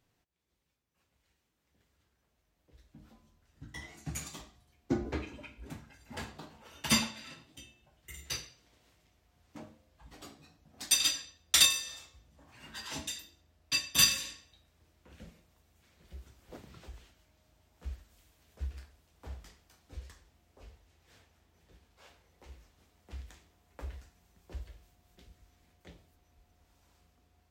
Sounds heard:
cutlery dishes, footsteps